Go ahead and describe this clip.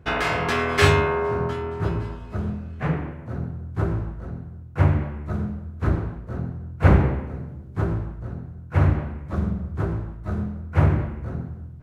Jaws of life
Let's make this world a better place together. USe this for WHATEVER I don't care!!!!
This sounds kind of like jaws with some strings undertones... no idea what to do with this thing. TAG! you're it.
Let's turn the volume up to 11!!!! Let's all be rockstars together. :) Sounds fun, right?